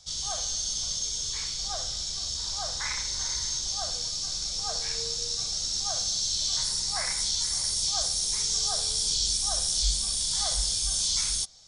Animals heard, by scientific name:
Boana albopunctata, Physalaemus cuvieri, Pithecopus azureus